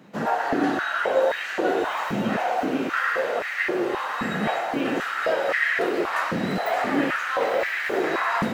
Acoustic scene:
subway station